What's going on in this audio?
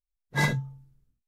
Bottle end blow whistle 2
Short blow into emty wine bottle
field, fx, human, recording, sound